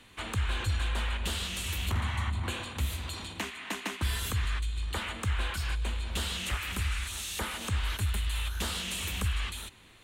canvas break 98 BPM
A fat beat that runs in 98 BPM, you got the bass and the beatbox so what more do you need?
Technote:
Audiosurfed my collections of snares,kicks and whatnot's til I had the sounds needed, came up with a hihat combo that triggered my head-nodding and stared creating the beat, then i used ten (10) buses in the sequencer to get the sucking/cool sounds and when happy, took it over to my mastering template.
bass, deep, fat, break, beat